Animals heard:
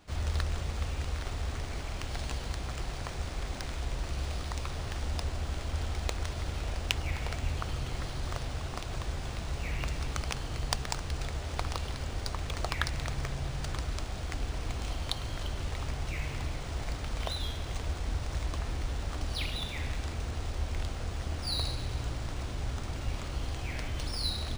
Blue-headed Vireo, unidentified bird